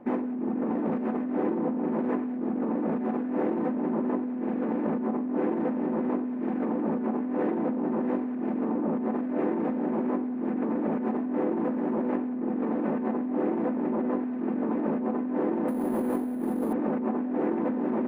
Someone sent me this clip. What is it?
Leftovers from the grain machines.
ambient, atmosphere, bass, drone, echo, granular, loop